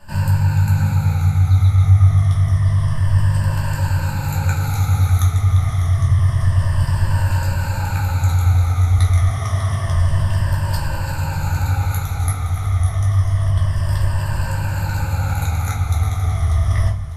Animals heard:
American Goldfinch